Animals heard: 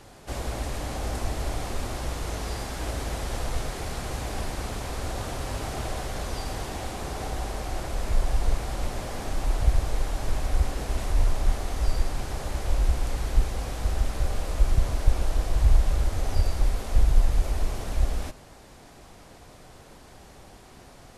Red-winged Blackbird